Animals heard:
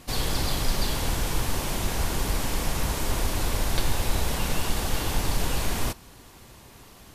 Ovenbird, Scarlet Tanager